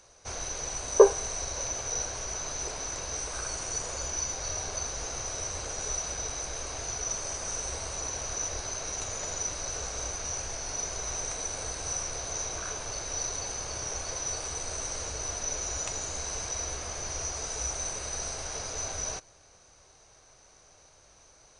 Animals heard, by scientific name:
Boana faber, Phyllomedusa distincta